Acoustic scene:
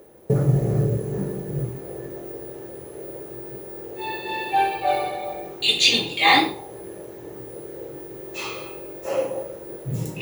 elevator